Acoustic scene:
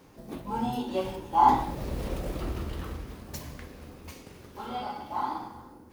elevator